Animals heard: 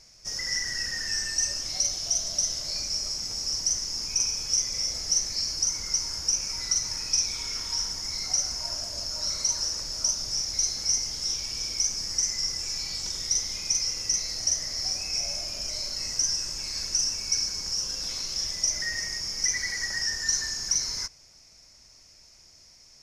Black-capped Becard, Black-faced Antthrush, Dusky-capped Greenlet, Hauxwell's Thrush, Plumbeous Pigeon, Thrush-like Wren, unidentified bird